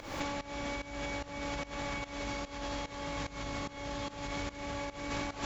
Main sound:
fan